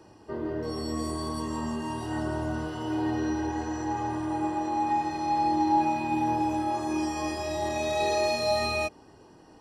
Synth creature or something
oooo
acousmatic electronic experimental film sound-design
ambience, creature, synth, synths, trance, electronic